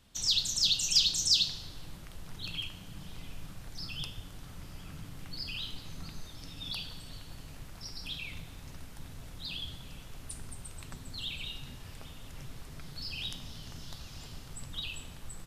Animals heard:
Indigo Bunting, Ovenbird, Red-eyed Vireo, Unknown